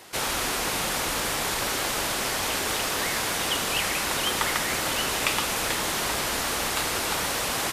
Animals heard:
Black-headed Grosbeak